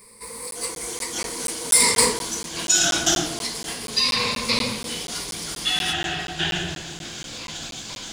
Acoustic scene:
kitchen